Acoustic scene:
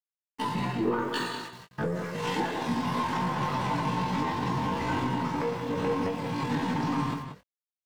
restroom